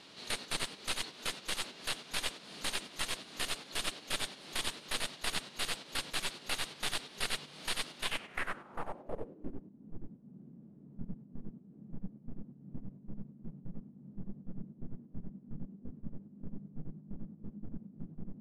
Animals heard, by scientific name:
Liara magna